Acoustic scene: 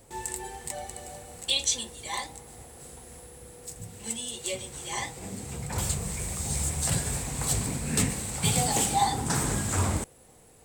elevator